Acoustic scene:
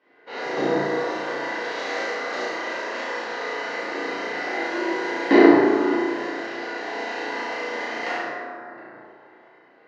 kitchen